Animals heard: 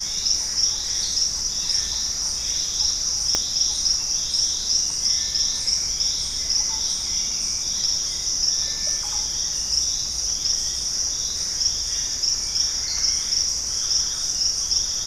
Gray Antbird, Hauxwell's Thrush, Russet-backed Oropendola, Thrush-like Wren